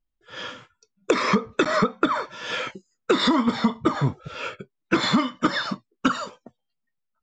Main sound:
cough